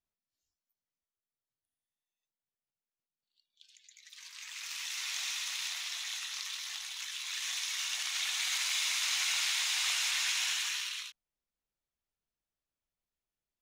Rolling pebbles enhanced 4
These sounds are produced by the instrument called rainstick. It has little pebbles inside that produce some interesting slide noises when held upside down or inclined.
I hope they can help you in one of your projects.
recording, Indoor-recording, device, format, rainstick, instrument, smartphone, handheld, LG